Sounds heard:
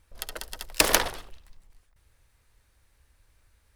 crack, wood